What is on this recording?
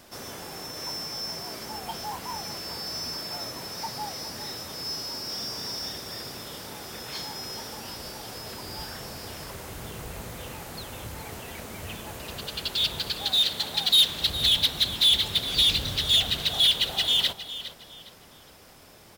Rural ambiance 01
Stereo field recording with a pair of RODE NTG-2 mics. Rural open field ambiance in the morning. You can hear a variety of birds. Recorded in Quixadá, Ceará, Brazil.
ambiance, birds, Brazil, field-recording, nature